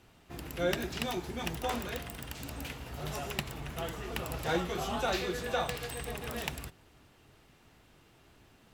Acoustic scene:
crowded indoor